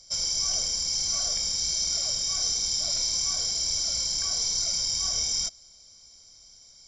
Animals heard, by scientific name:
Physalaemus cuvieri